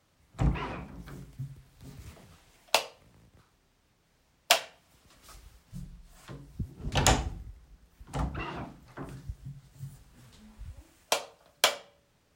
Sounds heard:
door open close, light switch